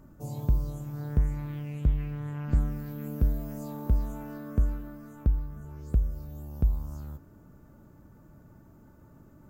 Arturia Minibrute + Korg M3 + Drums
88 BPM